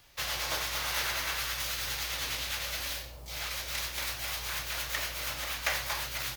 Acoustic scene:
restroom